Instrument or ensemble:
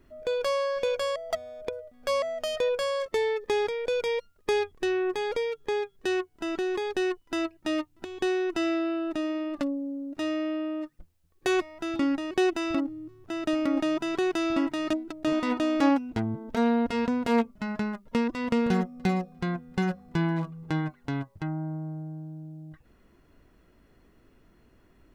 acoustic guitar